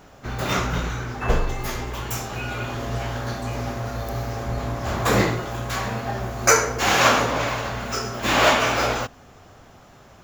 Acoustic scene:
cafe